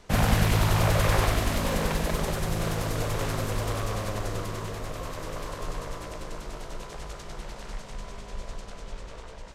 Three recordings of a UH-1 Helicopter landing, loading passengers and then taking-off. Each of the recordings is slightly unique based on where it landed and wind conditions.
ambient, helicopter, huey, landing, take-off